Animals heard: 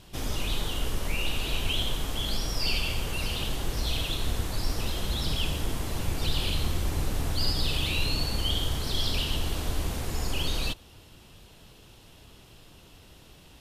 Brown Creeper, Eastern Wood pewee, Red-eyed Vireo, Scarlet Tanager